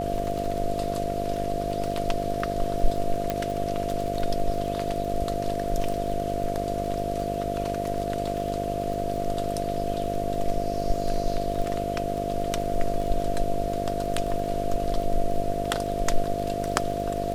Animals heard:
Chestnut-sided Warbler